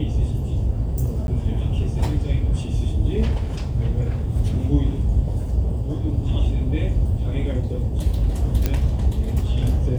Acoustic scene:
crowded indoor